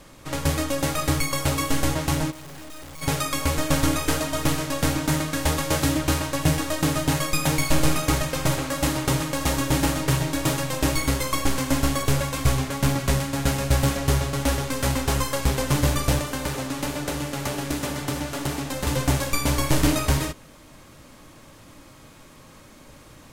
Music was created for the scifi genre, mainly cyberpunk or similar sounds to the movie TRON.
cyberpunk, futuristic, scifi